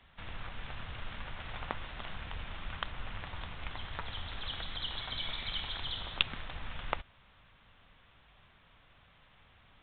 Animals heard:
Ovenbird, Pileated Woodpecker